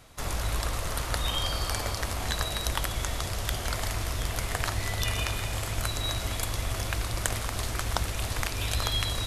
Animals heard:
Black-capped Chickadee, Wood Thrush